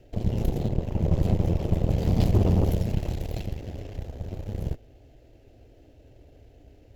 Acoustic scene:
bus